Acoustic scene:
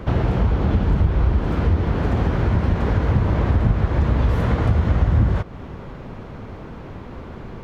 residential area